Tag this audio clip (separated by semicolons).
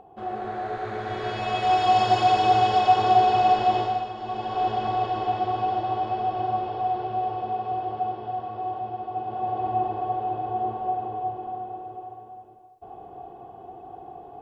drone; deep-space; long-reverb-tail; ambient